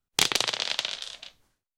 Dés jetés (pan) 04
dice noise - alea jacta est